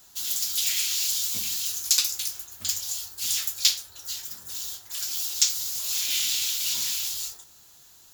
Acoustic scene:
restroom